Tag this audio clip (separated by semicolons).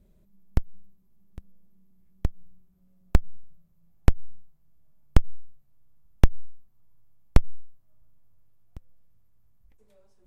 flicker; light; strobe; stroboscope